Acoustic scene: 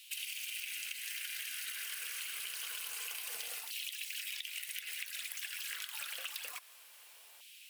kitchen